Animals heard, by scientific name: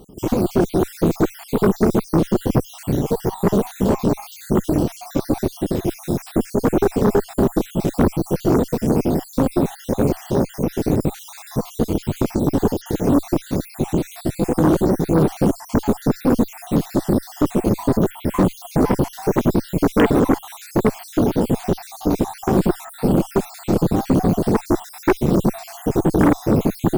Eugryllodes pipiens